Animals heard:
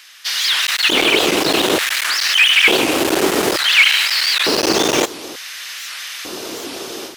Black-throated Blue Warbler, Black-throated Green Warbler, Ovenbird, Red-eyed Vireo